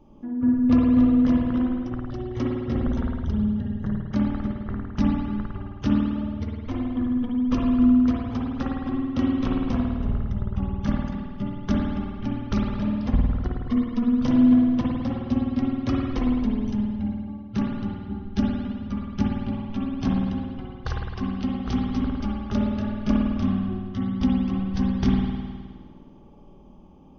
lacky box2
Recorded from a little 'lacky box' I made from a cardboard box and a few elastic bands.
riff, elastic